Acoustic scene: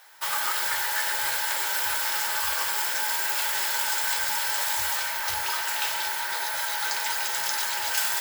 restroom